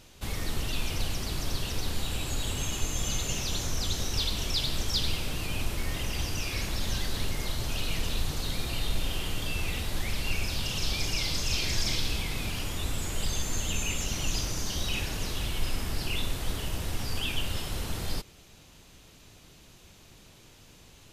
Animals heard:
Black-and-white Warbler, Chestnut-sided Warbler, Ovenbird, Red-eyed Vireo, Rose-breasted Grosbeak